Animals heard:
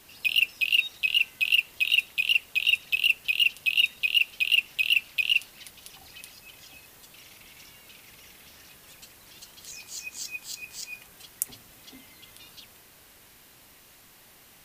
Pygmy Batis, Yellow-breasted Apalis